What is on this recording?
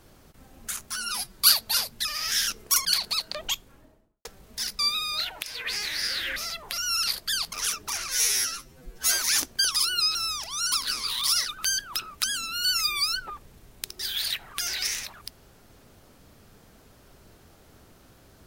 Chillidos Animal
Howl, Rodent, Yell